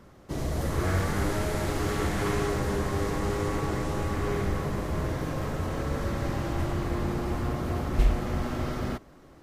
As a background you hear some urban noise and the pumping station located just behind the apartment-building that I live in. There they keep the pressure on our drinking-water. A scooter approaches and holds still in front of the building. It's the pizza-boy and he's going to deliver my Lasagna. I ordered it because I was hungry but also because then I knew that this typical sound would appear and there would be enough time to get my Edirol-R09 in it's right position to record this sound. You hear that most irritating doorbell of mine. I open the door and wait till the pizza-boy has reached my door. He hands me the Lasagna, me him the cash. I get back into enter my apartment, closing the door, meanwhile he's leaving on his scooter, fading away in the distance.